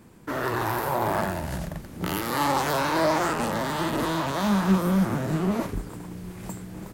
Sounds of the zippers of a violin case. Recorded with a Zoom H4n portable recorder.